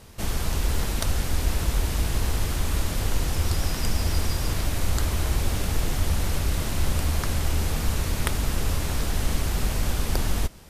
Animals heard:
Yellow-rumped Warbler